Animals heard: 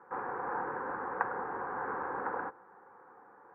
Black-throated Green Warbler